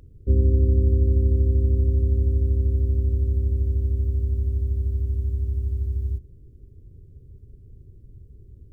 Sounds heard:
piano, keyboard (musical), musical instrument, music